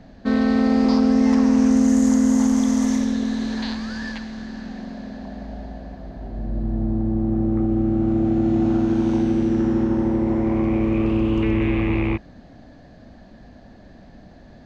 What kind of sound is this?
Sonic Ambience 2
A slow, melodic, background soundscape derived from various field recordings.
ambience, atmosphere, background, drone, evolving, melodic, soundscape